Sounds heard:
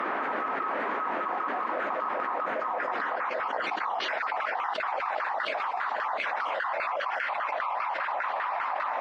train, rail transport, vehicle